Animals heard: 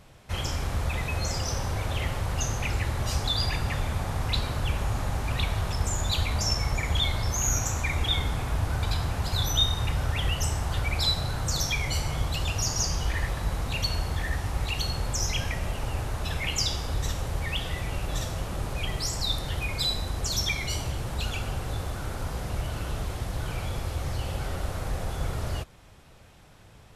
Gray Catbird